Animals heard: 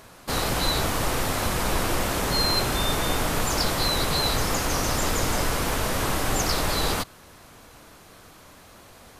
Mountain Chickadee, Wilson's Warbler